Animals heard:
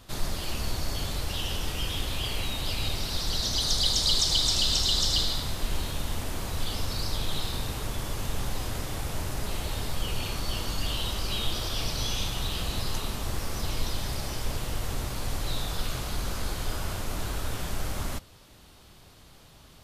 Black-throated Blue Warbler, Black-throated Green Warbler, Chestnut-sided Warbler, Mourning Warbler, Ovenbird, Red-eyed Vireo, Scarlet Tanager